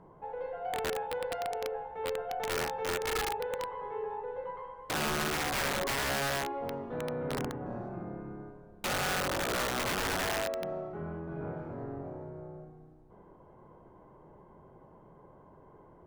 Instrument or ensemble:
solo piano